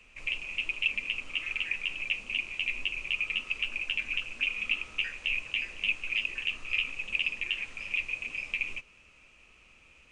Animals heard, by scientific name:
Boana bischoffi, Leptodactylus latrans, Scinax perereca, Sphaenorhynchus surdus